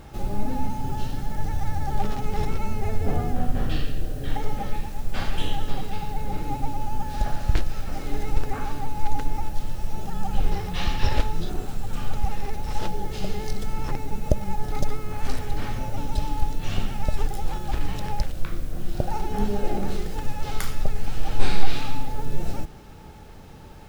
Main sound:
mosquito